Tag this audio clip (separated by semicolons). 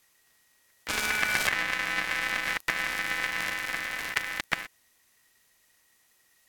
mic; coil; emf